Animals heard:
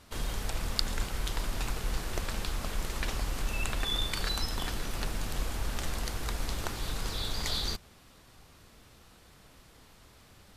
Hermit Thrush, Ovenbird